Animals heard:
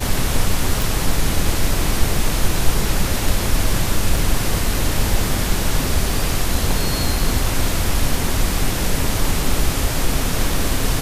Black-throated Green Warbler, Ovenbird